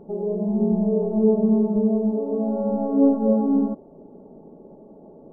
FM pad
A little loop of a pad in a volca FM synth, 120BPM.
ambiance, digital, electronic, fm-synth, fm-synthesizer, korg, pad, synth, synthesizer, volca, volca-fm